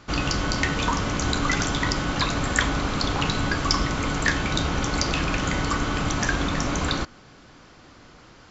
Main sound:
pump